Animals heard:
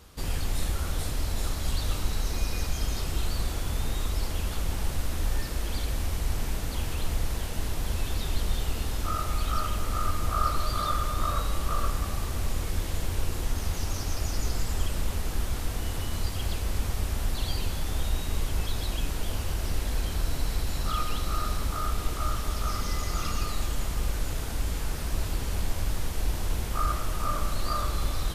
Black-throated Blue Warbler, Common Raven, Eastern Wood pewee, Northern Parula, Pine Warbler, Red-eyed Vireo